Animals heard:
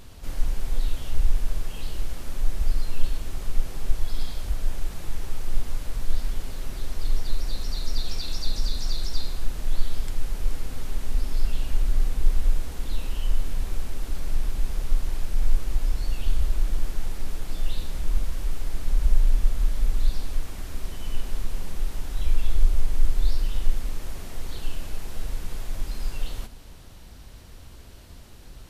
Ovenbird, Red-eyed Vireo